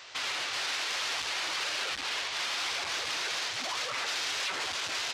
Self-made AKR (Auroral Kilometric Radiation) sound
This sound was made in SunVox 2.0e. Using FFT and self-made chorus effect.
ambience, atmosphere, Auroral, electronic, Kilometric, noise, old-time-radio, Radiation, radio, shortwave, voice